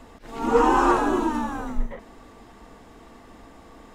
Crowd Wow Sound Effect 1
small crowd saying wow with delight
Recorded with Zingyou BM-800